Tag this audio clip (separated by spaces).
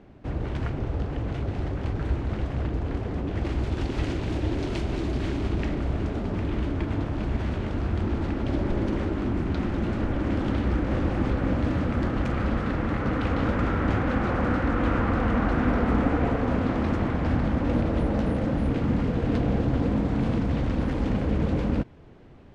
falling leaves